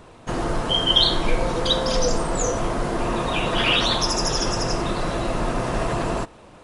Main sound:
bird chirp